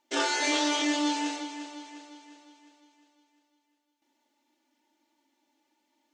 Industrial Bow
A digital bow noise made in fl studio 12
horror, sci-fi, alien, industrial, texture, dark, drone, pad, stringed, soundesign, fx, creepy, bow, horn, effect